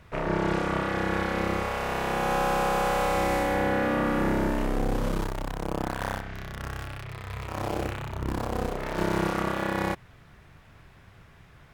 A biggle sound for urrz. Yr urrz. A biggle crunchy soul smeltin bass cronk for yr urrz.